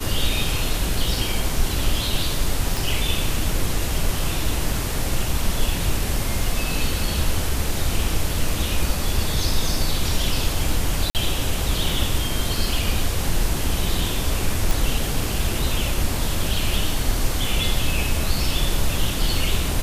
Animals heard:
Hermit Thrush, Indigo Bunting, Red-eyed Vireo, Wood Thrush